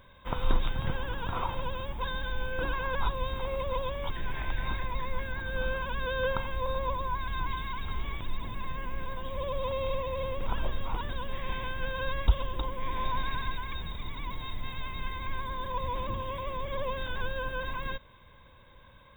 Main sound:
mosquito